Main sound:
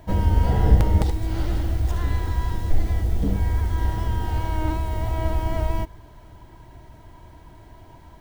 mosquito